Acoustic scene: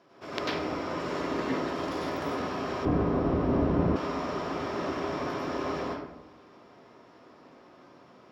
bus